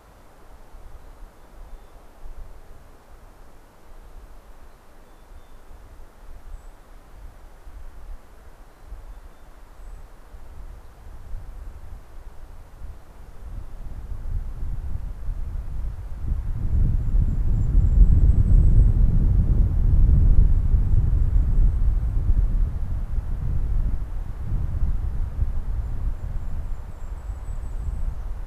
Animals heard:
Golden-crowned Kinglet, Mountain Chickadee